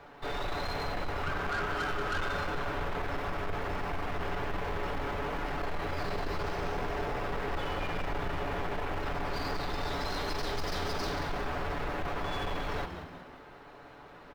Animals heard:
American Crow, Black-throated Blue Warbler, Eastern Wood pewee, Hermit Thrush, Ovenbird